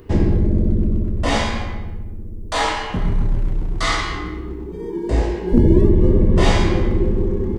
abstract dark ambience beat
Old sound I uploaded years ago and never described until now.
Software made, using Addictive Drums with a lot of reverb effects, subatomic VST, Gort's Minipiano Soundfont.
plugins used: CamelPhat3, CamelSpace, black_box, Bouncing ball delay, Ambience, and a bunch of stock FL Studio reverbs, EQ's and delays.
thrill, ugly, ambient, terror, corridor, mysterious, sinister, dark, creepy, weird, spooky, haunted, suspense